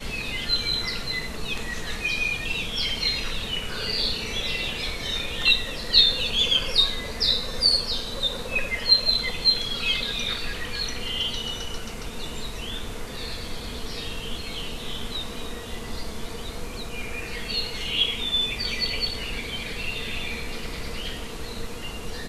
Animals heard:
Apapane, Hawaii Creeper